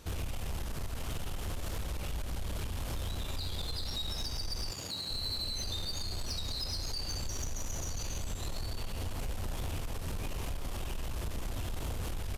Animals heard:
Eastern Wood pewee, Red-eyed Vireo, Winter Wren